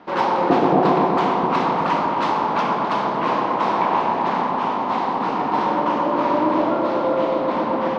20151207 two.horse.carriages
Two horse drawn carriages passing from left to right, distant street noise in background. Soundman OKM into PCM M10 recorder
binaural, city, field-recording, horse, south-Spain